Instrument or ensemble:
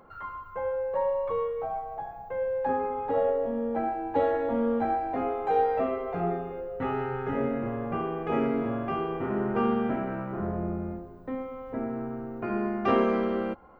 solo piano